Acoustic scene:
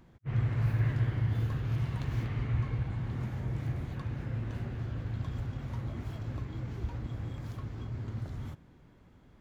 park